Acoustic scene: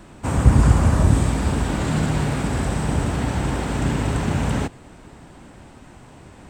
street